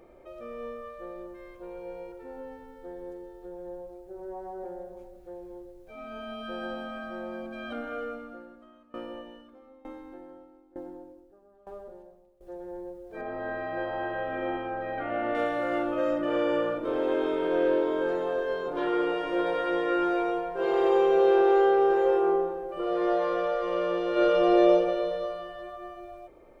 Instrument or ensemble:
wind octet